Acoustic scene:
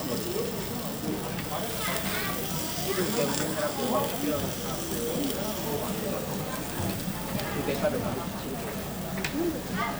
restaurant